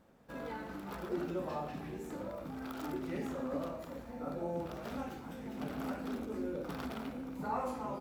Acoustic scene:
cafe